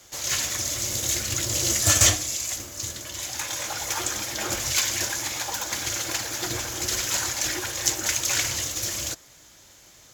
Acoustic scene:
kitchen